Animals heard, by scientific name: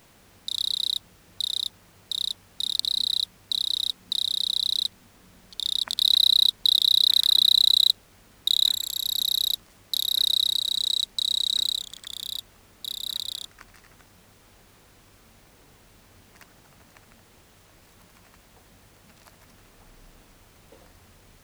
Nemobius sylvestris